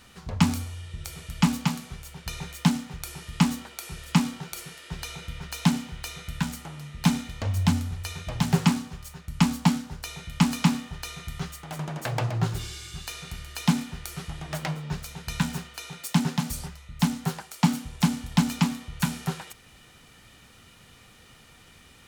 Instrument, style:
drum kit, latin